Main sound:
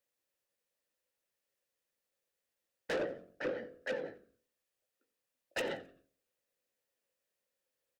cough